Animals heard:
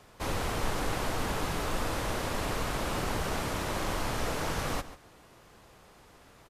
Dusky Flycatcher